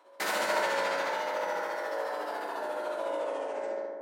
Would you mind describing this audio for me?
Shutting down a big computer. A compressed door bang and sliding pitch shift over sped up computer noise.
shut-down, power, switch, shut-off, down, energy, off, shutdown, powerdown